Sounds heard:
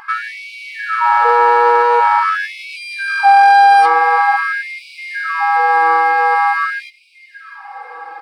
wind instrument and woodwind instrument, musical instrument, music